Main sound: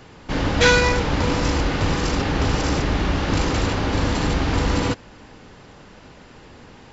slide rail